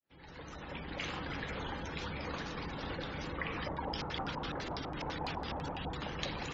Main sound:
pump